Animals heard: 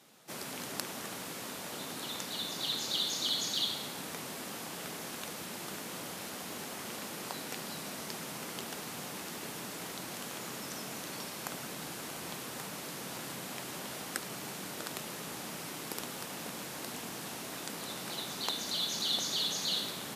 Black-throated Blue Warbler, Brown Creeper, Ovenbird